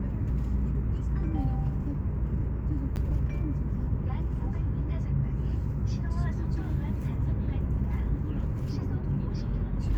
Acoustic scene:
car